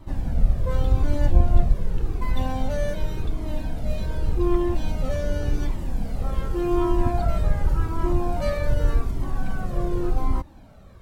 poorly recorded (phone) musicians playing / practicing sax&trumpet during the lockdown / freejazz mood in Toulouse (FR)